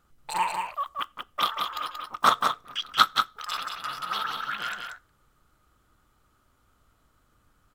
Sound of someone trying to breathe or speak after having throat cut